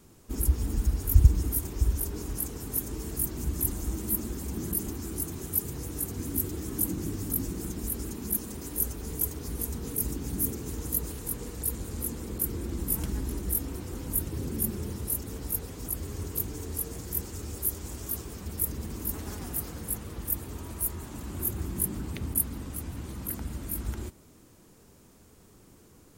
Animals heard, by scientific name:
Chorthippus apricarius